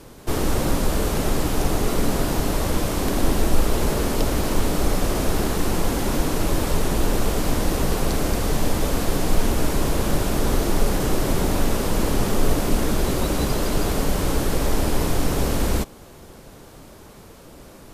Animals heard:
Yellow-rumped Warbler